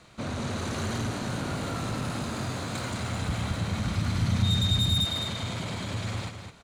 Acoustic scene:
street